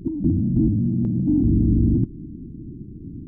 YP 120bpm Plague Beat A05
Add spice to your grooves with some dirty, rhythmic, data noise. 1 bar of 4 beats - recorded dry, for you to add your own delay and other effects.
No. 5 in a set of 12.
drum-loop, percussive, 1-bar, glitch, glitchy, percussion, data, minimal, loop, digital, glitchcore, rhythmic, beat, urban, uptempo, rhythm, drum-pattern, up-tempo, minimalist, percs, percussion-loop, 120bpm, drums, noise, idm, 120-bpm, dance, electronic, drum, 4-beat